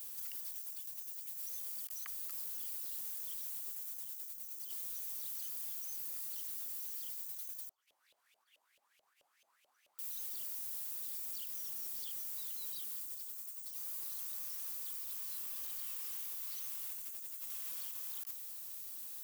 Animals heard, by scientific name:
Poecilimon jonicus